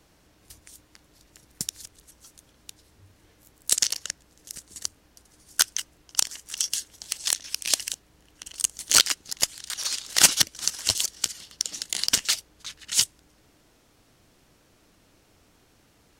Recorded CandyWrapper03
Opening up some candy from the wrapper.